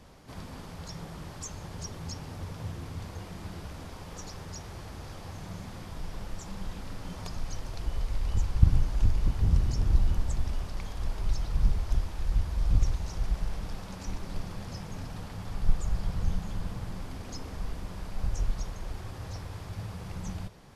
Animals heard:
Rufous-capped Warbler